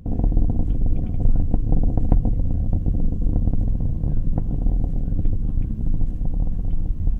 Space X -Falcon 9
Recorded live at Cape Canaveral AFB, Florida. 09/07/2014 1:00AM in the media viewing area. This is as close as you can get to a live launch approx. one mile.
The mic was placed on the front seat of the news truck in order to cut out any other outside noise. You are hearing the real sound of the powerful new Space X Falcon 9 rocket with over 1.3 million pounds of thrust at lift off. Even close to launch pad 40 it takes the full sound a few second to reach the mic.
This was the launch of AsiaSat6, a high speed communications satellite that will cover a large swath of Southeast Asia for broadcasters such as Thaicom.
engine, Falcon, 9, live, X, Spase, Adobe, power, field-recording, rocket, Merlin, Audition, usb, recorded, talking, shaking, rumble, tremendous, powerful, launch, Space4, earth, announcer, mic, engines, yeti